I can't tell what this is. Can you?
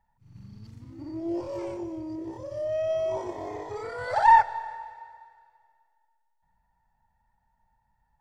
Processed Exuberant Yelp Howl 5
A time-stretched and reversed version of the Expressive Moan in my Sled Dogs in Colorado sound pack. The original sound file was the happy cry of an Alaskan Malamute. Recorded on a Zoom H2 and processed in Peak Pro 7.